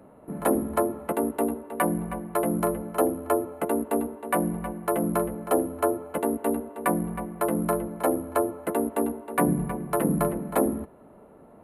An Unbreakable Glass Car!
House, Jazzy